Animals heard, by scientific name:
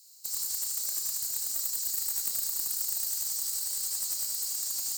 Saga hellenica